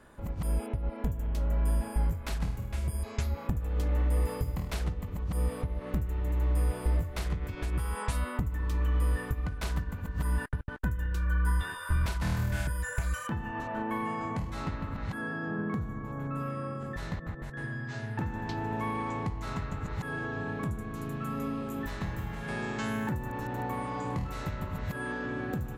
OHC 458 - Hotdog Hiphop
HipHop Synth LoFi HotDog